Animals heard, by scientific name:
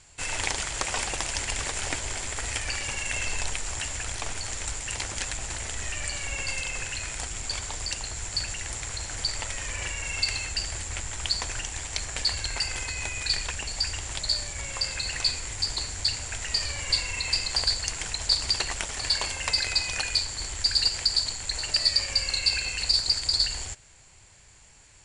Dendropsophus nanus, Leptodactylus podicipinus, Physalaemus albonotatus